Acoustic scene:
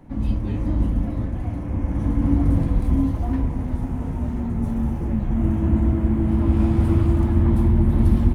bus